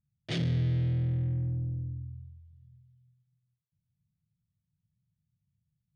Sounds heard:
guitar, plucked string instrument, musical instrument, music